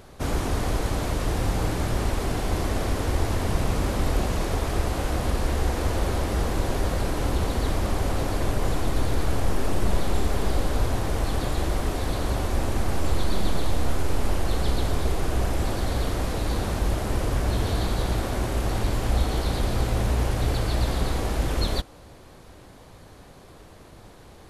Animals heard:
American Goldfinch